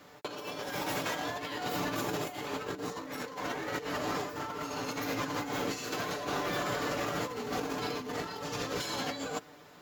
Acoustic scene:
restaurant